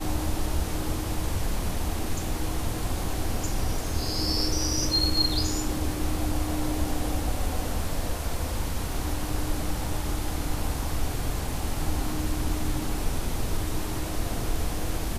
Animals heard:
Black-throated Green Warbler